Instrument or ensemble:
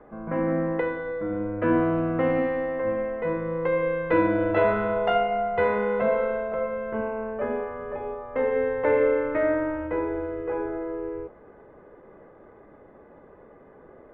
solo piano